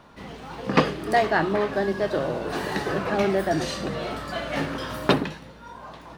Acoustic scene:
restaurant